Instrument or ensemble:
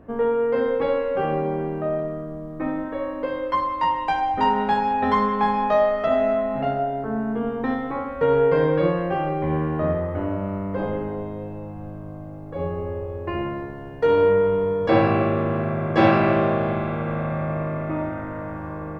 solo piano